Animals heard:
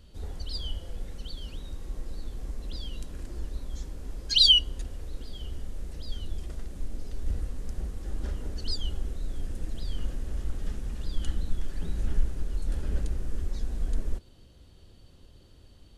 Hawaii Amakihi